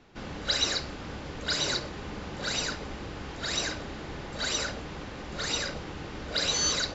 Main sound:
slide rail